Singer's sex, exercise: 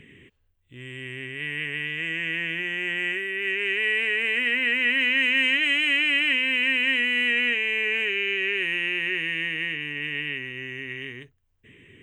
male, scales